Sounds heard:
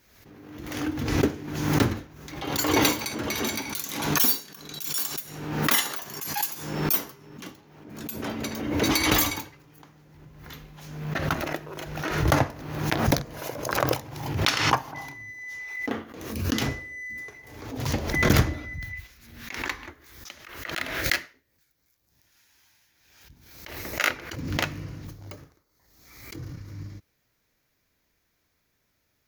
cutlery dishes, microwave, wardrobe drawer open close